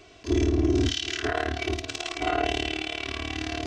cloudcycle-voxfx.3
voice, robot, synthetic, fx